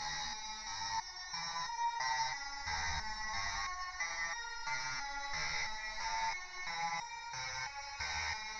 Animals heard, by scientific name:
Boana albopunctata, Physalaemus cuvieri